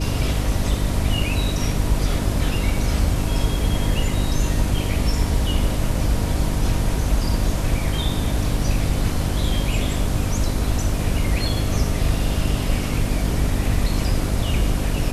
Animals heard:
Gray Catbird, Song Sparrow